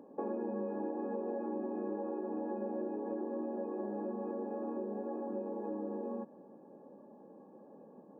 yolk bangin FFT
Spectral synth chord made with SunVox's SpectraVoice + Reverb.
additive, ambient, atmospheric, calm, chill, chord, cool, digital, dreamy, electronic, ethereal, fft, glow, long-reverb-tail, lush, magic, mystical, pad, pretty, spectral, synth, warm, wash